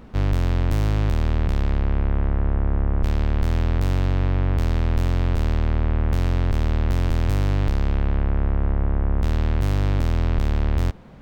new joint2 low.R
square bass loop
bass, bassline, drum, jungle, loop, loops, rough, square